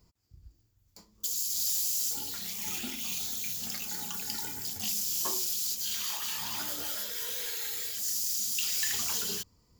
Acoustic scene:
restroom